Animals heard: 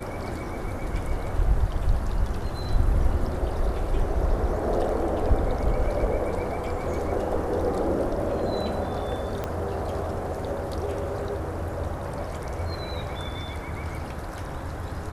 Black-capped Chickadee, Common Grackle, White-breasted Nuthatch